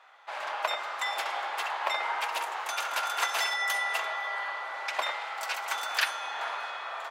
MM Project -10 Pinball
Musée Mécanique recording project - 10 Pinball
Pinball machines;
Fun Land from Gottlieb, 1968
Sing Along from Gottlieb, 1967
Olympics from Gottlieb, 1962
ball, Fun-Land, Gottlieb, machine, vintage, score, historic, silver, bumper, San-Francisco, Musee-Mecanique, arcade, Sing-Along, field-recording, old, Olympics, flipper, amusement, tilt, Fishermans